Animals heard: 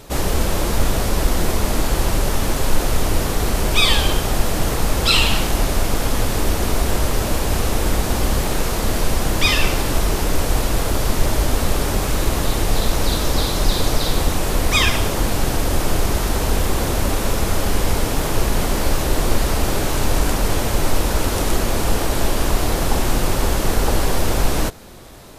Ovenbird, Yellow-bellied Sapsucker